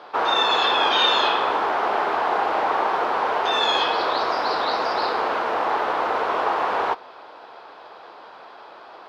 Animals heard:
Blue Jay, Common Yellowthroat